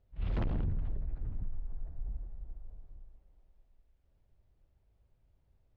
Cinematic Woosh SFX-014
Cinematic Woosh effect,is perfect for cinematic uses,video games.
Effects recorded from the field.
Recording gear-Zoom h6 and Microphone - RØDE NTG5
REAPER DAW - audio processing
sweep, stinger, hit, sound, riser, deep, trailer, logo, effect, tension, industrial, indent, reveal, swoosh, impact, boom, movement, sub, game, metal, gameplay, cinematic, thud, implosion, transition, video, explosion, bass